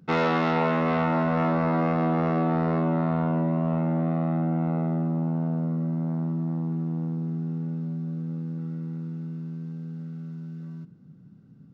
Two octaves of guitar power chords from an Orange MicroCrush miniature guitar amp. There are two takes for each octave's chord.
miniamp, chords, power-chords, distortion, guitar, amp